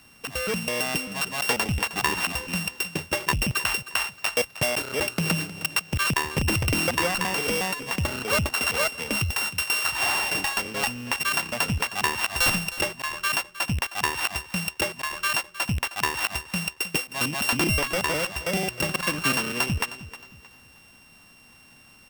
Otter Drummer
An old recording made with a tool I developed in Max/MSP called "Smooth Otter"